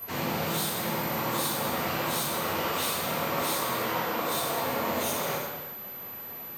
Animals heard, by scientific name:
Dorisiana noriegai